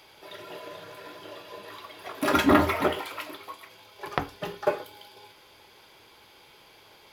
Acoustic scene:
restroom